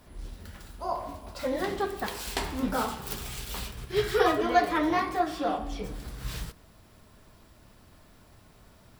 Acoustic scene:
elevator